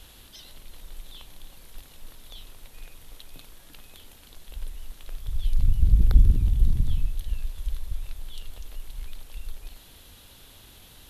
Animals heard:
Hawaii Amakihi, Red-billed Leiothrix